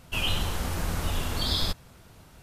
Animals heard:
Red-eyed Vireo